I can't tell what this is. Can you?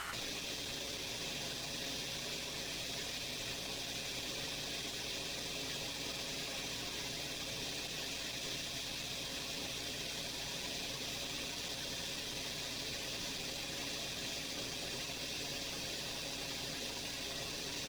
Gas Oven
Sound burning gas on the oven.